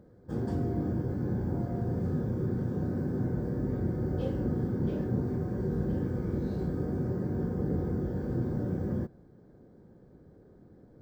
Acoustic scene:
subway